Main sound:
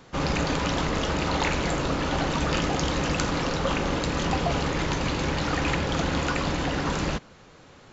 pump